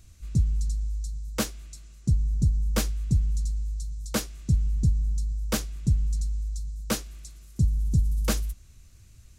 Conscience Pilot Drumloop
Made on FL studio 11
Written and Produced by: Nolyaw
Sample from "Conscience Pilot" link below
Tempo: 87bpm
If you do use these samples, just remember to give me a shout out.
1love_NLW
music, original, recording